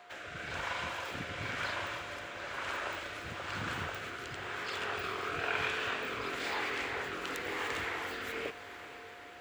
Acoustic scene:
residential area